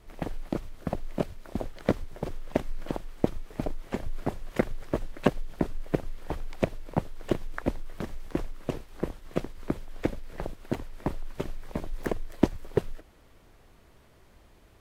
Footsteps Mountain Boots Rock Sprint Sequence Mono
Footsteps Sprint on Rock - Mountain Boots.
Gear : Rode NTG4+
field-recording, sprint, rock, boots, steps, stone, footsteps, rodeNTG4